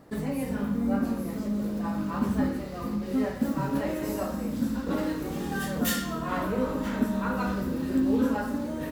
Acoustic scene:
cafe